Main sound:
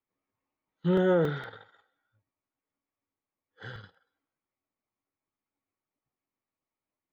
sigh